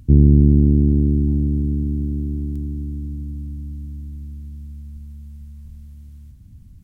The first eight notes are on the low A, the next four sets of five notes each from the D G C and F strings, and the rest on the high Bb string. If these are useful to you, or if I decide I need to, I will record a set with a growly tone and vibrato.
contrabass, electric-fretless-bass